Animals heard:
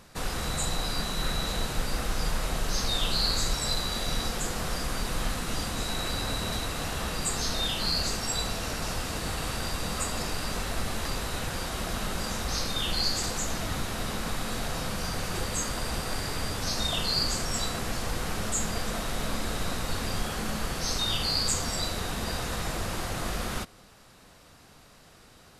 Orange-billed Nightingale-Thrush, Rufous-capped Warbler